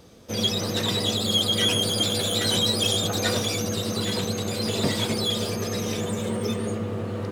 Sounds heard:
squeak